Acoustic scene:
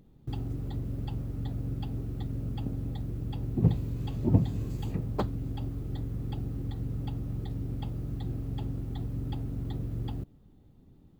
car